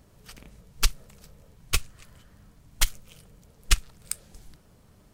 To create this sound I stabbed an apple with a pair of scissors in my bedroom to replicate the sound of someone being stabbed.
Murder, stab, Stabbing, stabbing-somebody, Stabbing-someone